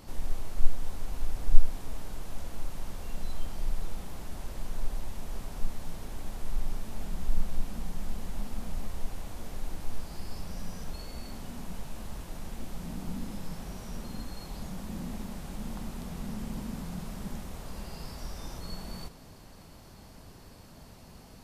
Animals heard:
Black-throated Green Warbler, Hermit Thrush